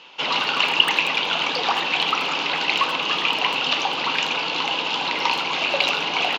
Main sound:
pump